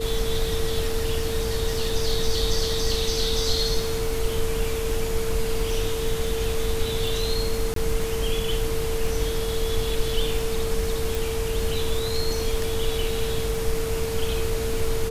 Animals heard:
Black-capped Chickadee, Eastern Wood pewee, Ovenbird, Red-eyed Vireo